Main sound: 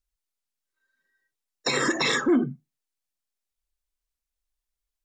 cough